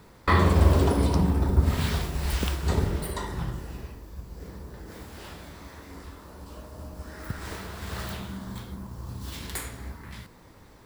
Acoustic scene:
elevator